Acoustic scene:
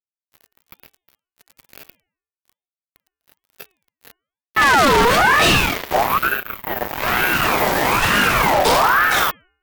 elevator